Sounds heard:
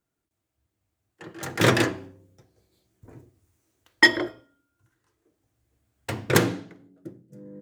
cutlery dishes, microwave